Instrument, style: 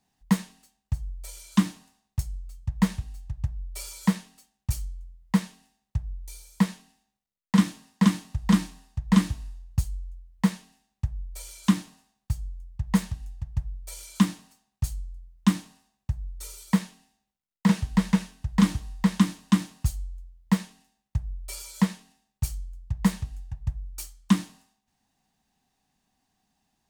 drum kit, funk